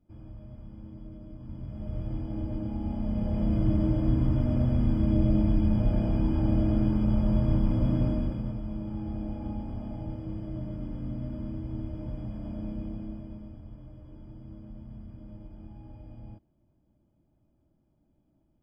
S L 2 Scifi Room Ambience 05
Ambience for a scifi area, like the interior of a space vessel.
This is a stereo seamless loop.
Ambience, Indoors, Room, Scifi, Tone, Turbine